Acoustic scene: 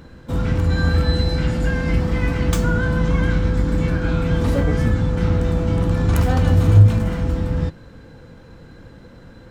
bus